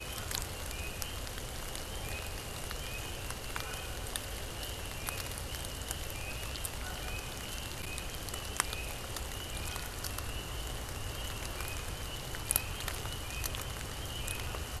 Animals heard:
Canada Goose